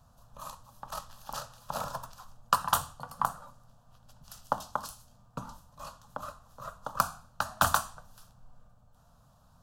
Seamstress' Large Scissors
Recorded at Suzana's lovely studio, her machines and miscellaneous sounds from her workspace.
scissors, Seamstress, sewing, serger, tone, button, clothing, machine, fashion, design, hanger, room, fan, Large